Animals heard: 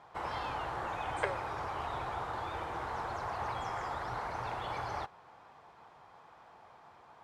Common Yellowthroat, Gray Catbird, unidentified bird